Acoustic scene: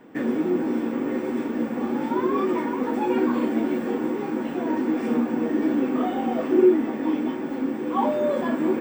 park